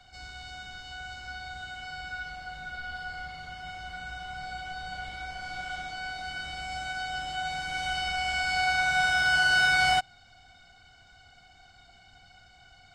Warsawa vintage Car (1955) pass by with siren CsG
field-recording, vintage, warsawa, passby, traffic, police, siren